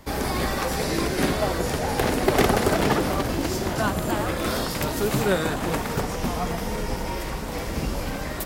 0173 Myeong-dong to metro
People in a busy street. Talking Korean. Music in the background. Getting in the subway metro.
20120212
field-recording, korea, korean, metro, seoul, street, voice